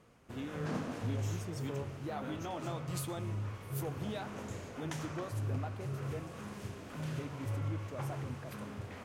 dec2016 Naiwasha Lake flower factory Kenya
Kenya, Naiwasha Lake flower factory, cutting room ambients